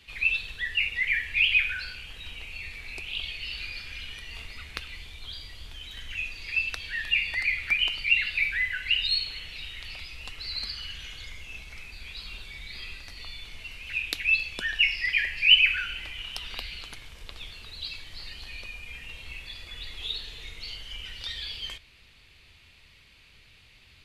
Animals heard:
Hawaii Akepa, Iiwi, Red-billed Leiothrix